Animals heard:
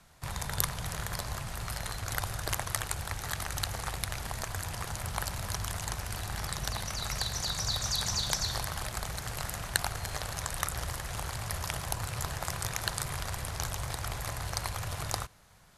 Ovenbird